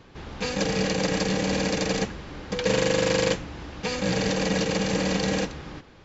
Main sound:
slide rail